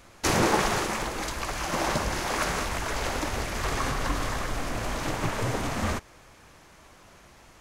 Kiholo Bay Rocky Break
Stereo ambient field recording of the rocky shore break at Kiholo Bay on the Big Island of Hawaii, made using an SASS
Break, Rocky, Stereo, Beach, Sea, Tropical, Water, Ocean, Waves, Field-Recording, Rocks, SASS